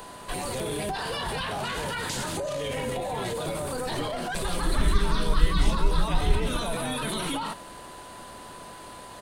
Pub in summer
This pub, tavern is summer outdoor on a pleasure resort near Danube. Enaugh a voatile tribe and these sounds, burble come midnight too.